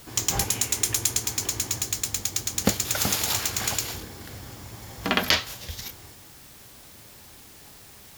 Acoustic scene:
kitchen